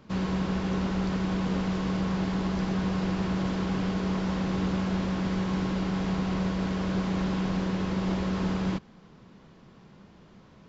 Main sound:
pump